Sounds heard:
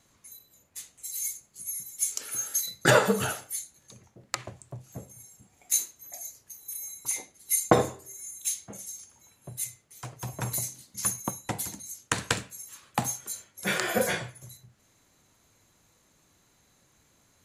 keyboard typing, keychain